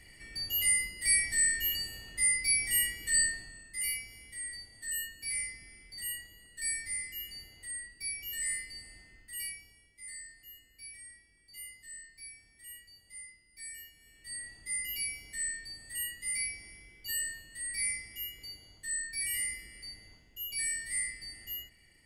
several spoons (1'00") OLD
This began with one recording of a metal tablespoon being struck with a second metal spoon. I then trimmed the hardest part of the original attack. Next, I created five additional spoon recordings, each a pitch-shifted and time-shifted version of the original (+100 cents, +200, +400, +800, +1600). I set each of these on a loop, so they would each repeat at a different rate (based on their new length). I did not use normalization on this because despite the visible headroom on the file, any increase in the gain brought out unwanted room noise. I prefer the headroom over the noise.
bell, chime, ding, loop, math, MTC500-M002-s14, ring, ringing, tablespoon, windchime